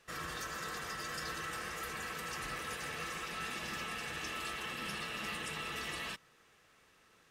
A toilet tank filling with water. Recorded with a Sennheiser MKH-416 and a SounddDevices USB Pre2